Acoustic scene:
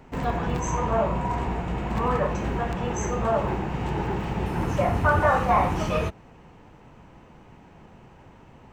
subway